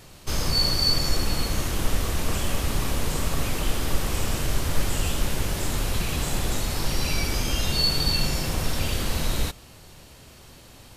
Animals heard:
Black-throated Green Warbler, Hermit Thrush, Red-eyed Vireo, Winter Wren, Yellow-bellied Sapsucker